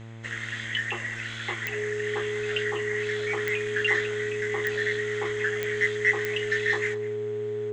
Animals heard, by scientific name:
Boana bischoffi, Boana faber, Leptodactylus latrans, Physalaemus cuvieri, Scinax perereca, Sphaenorhynchus surdus